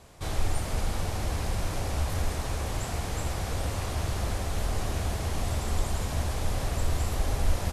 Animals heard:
Black-capped Chickadee